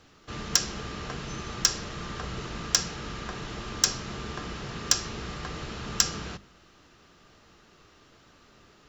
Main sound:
valve